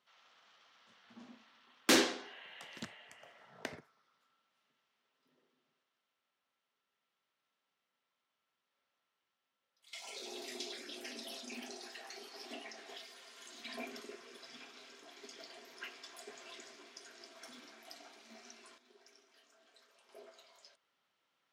use the restroom
Using the restroom